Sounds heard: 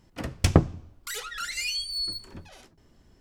squeak